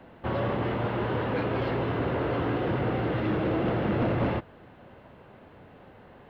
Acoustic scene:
subway